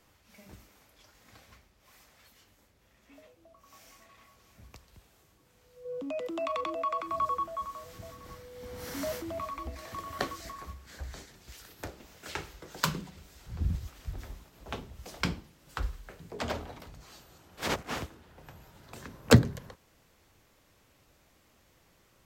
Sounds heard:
footsteps, light switch, phone ringing, window open close